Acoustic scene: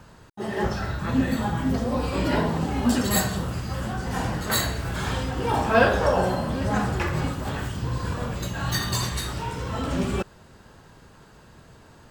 restaurant